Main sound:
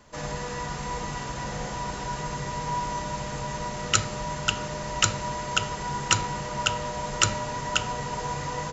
valve